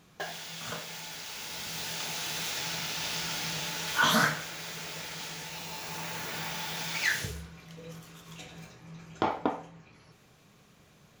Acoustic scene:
restroom